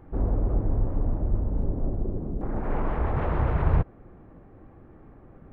Made this with Horrorbox!
Check out Electronik Sound Lab's softwares - You can buy ESL's softwares HERE (i receive nothing)!
S/O to Electronik Sound Lab for giving me permission to publish the sounds!
Dark Scary Castle, Hall.
If you enjoyed the sound, please STAR, COMMENT, SPREAD THE WORD!🗣 It really helps!
More content Otw!